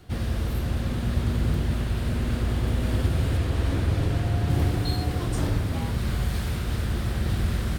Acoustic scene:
bus